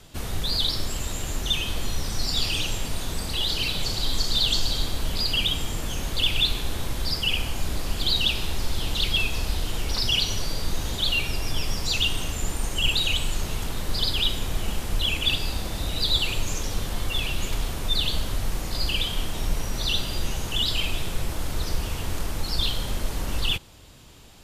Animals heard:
Black-capped Chickadee, Black-throated Blue Warbler, Black-throated Green Warbler, Blackburnian Warbler, Eastern Wood pewee, Ovenbird, Red-eyed Vireo